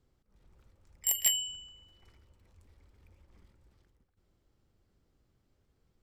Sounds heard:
bicycle bell, bicycle, vehicle, alarm, bell